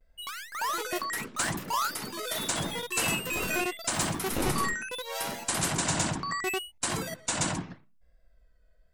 video game
game, play, playing, retro, video